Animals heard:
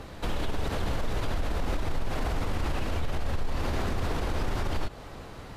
Black-throated Blue Warbler, Ovenbird